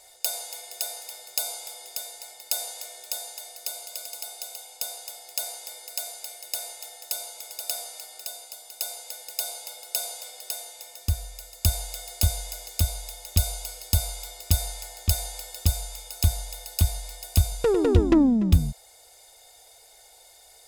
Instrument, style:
drum kit, jazz